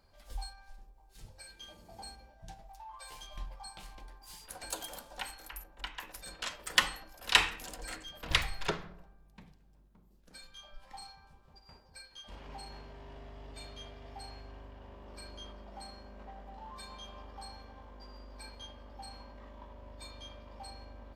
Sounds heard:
coffee machine, door open close, phone ringing